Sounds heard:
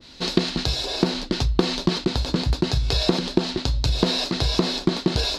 drum kit, percussion, musical instrument, music